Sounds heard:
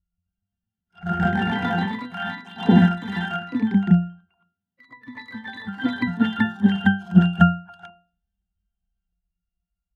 crumpling and crinkling